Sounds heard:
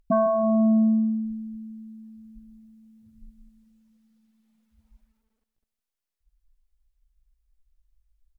keyboard (musical), musical instrument, music